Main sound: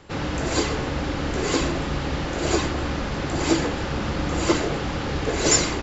slide rail